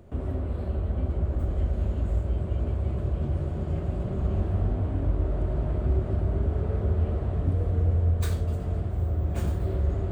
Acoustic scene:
bus